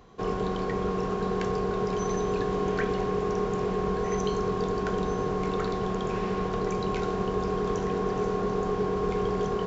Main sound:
pump